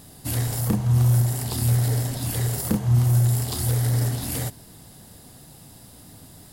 reel to reel tape machine single reel turning cu mechanical thuds
mechanical, turning, tape, machine, single, reel, thuds